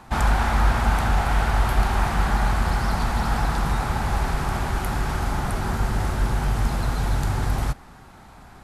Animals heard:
American Goldfinch, Common Yellowthroat